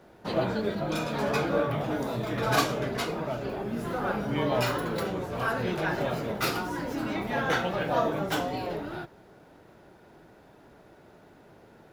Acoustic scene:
restaurant